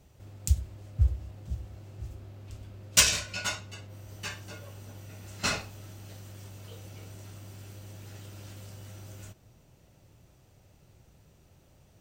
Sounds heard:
cutlery dishes, footsteps, running water